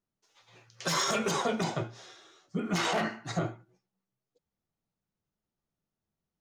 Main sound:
cough